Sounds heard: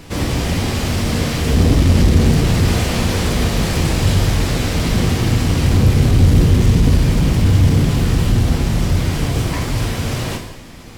thunder, thunderstorm